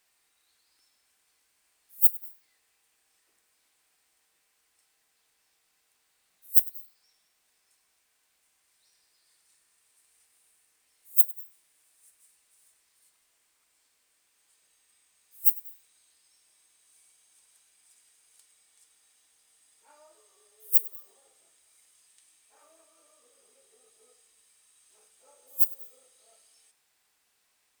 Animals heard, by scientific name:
Poecilimon affinis